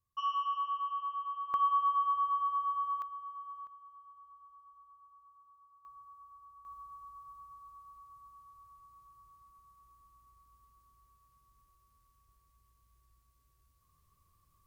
University of North Texas Gamelan Bwana Kumala Pemadé recording 18. Recorded in 2006.